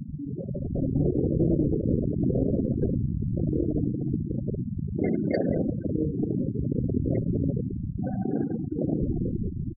Fight club trainings OMNI 27.02.16
OMNI recording made with Roland R-26 built-in mics in fight-club gym during training.